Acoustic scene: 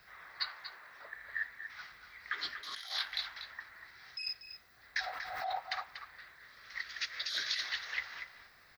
elevator